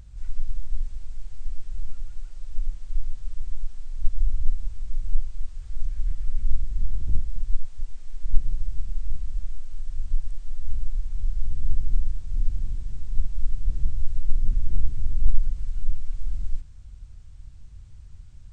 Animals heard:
Band-rumped Storm-Petrel